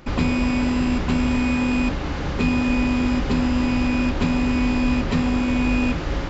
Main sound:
slide rail